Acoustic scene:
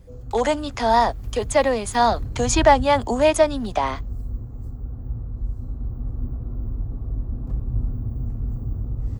car